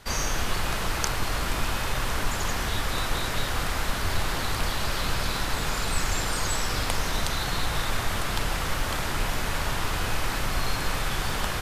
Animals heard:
Black-capped Chickadee, Black-throated Green Warbler, Blackburnian Warbler, Ovenbird